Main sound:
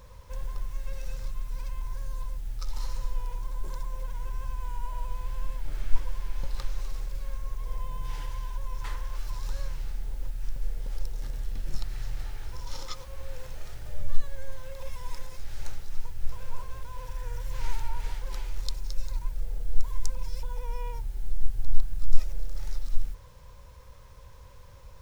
mosquito